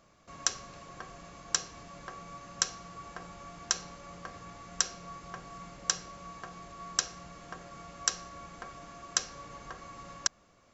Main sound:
valve